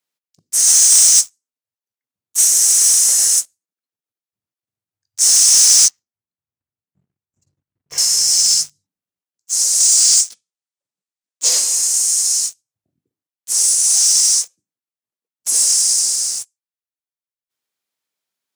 spray, action, spraycan